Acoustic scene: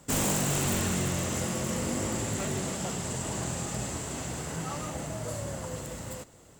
street